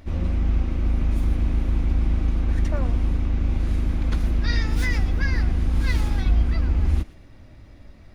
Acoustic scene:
car